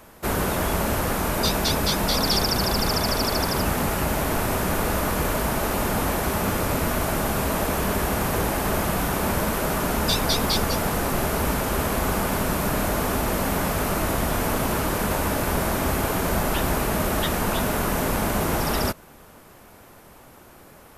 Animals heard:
Dark-eyed Junco, Gray-crowned Rosy-Finch, White-crowned Sparrow